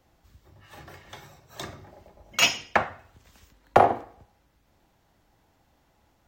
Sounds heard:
cutlery dishes